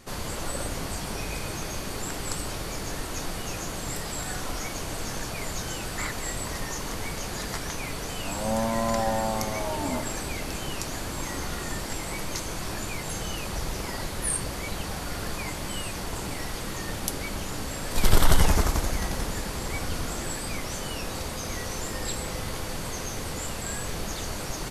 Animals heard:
Yellow-backed Oriole